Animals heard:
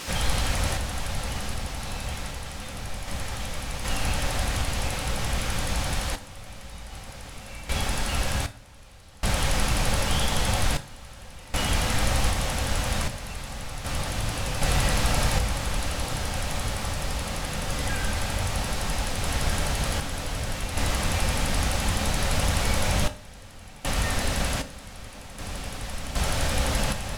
Wood Thrush